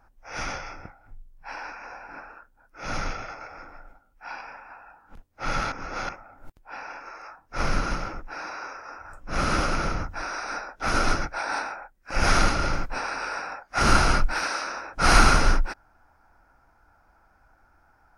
A woman breathing deeply.
Recorded with an Alctron T 51 ST.
{"fr":"Respiration Féminine - 1","desc":"Une femme respirant profondément.","tags":"respiration féminine femme humain corps efforts sport"}